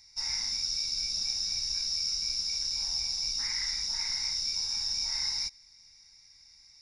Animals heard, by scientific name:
Boana albopunctata